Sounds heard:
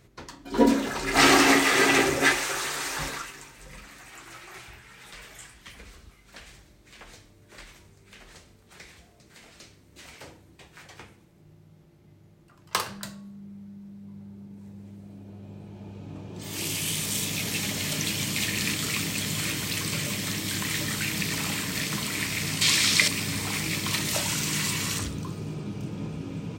footsteps, light switch, running water, toilet flushing